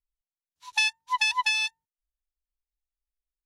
Bicycle air horn 001 (2)
Air Horn of a bicycle.
approach, bicycle, bike, cycling, pedaling, ride, wheel